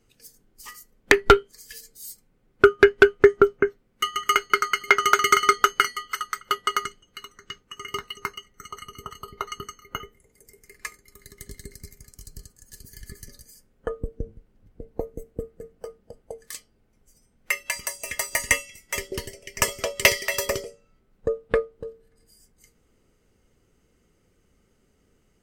metal coffee cup clangs
me hitting a large metal coffee cup to create some loud clanging noises. this was recorded indoors at my desk.
steel, metallic, hit, impact, cup